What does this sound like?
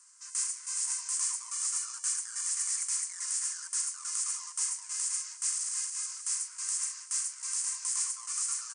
This sample was inspired by Flick3r's Nephlim Sample.I Used TS 404,3OSC and Buzz Generator for this.EDIT: This Sound was done with FL-Studio 6. XXLThanks to Flick3r,his Sounds keep me inspired!!!